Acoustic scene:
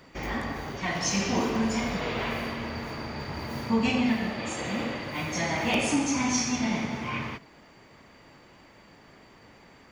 subway station